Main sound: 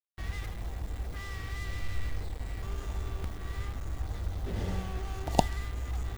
mosquito